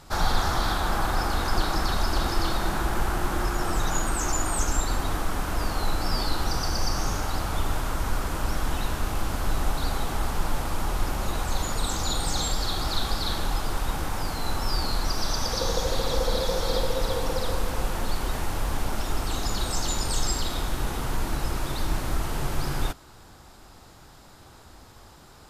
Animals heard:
Black-throated Blue Warbler, Blackburnian Warbler, Ovenbird, Red-eyed Vireo